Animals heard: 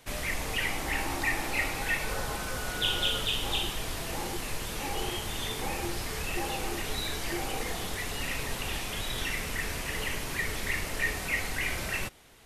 Yellow-whiskered Greenbul